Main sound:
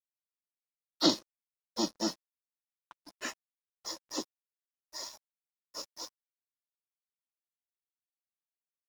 sniff